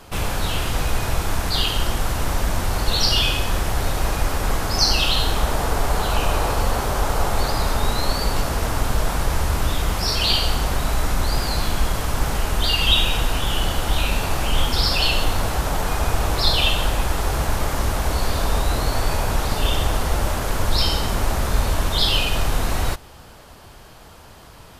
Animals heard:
Eastern Wood pewee, Red-eyed Vireo, Scarlet Tanager